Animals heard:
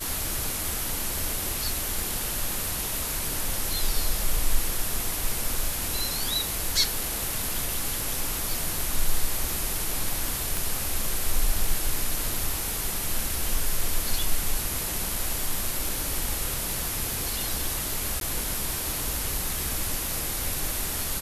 Hawaii Amakihi